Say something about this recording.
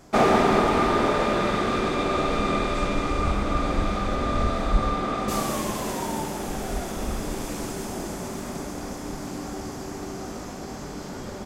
One more train entering a station. Good stereo image and definition. Zoom h2 record
stereo, machine, station, train, ambient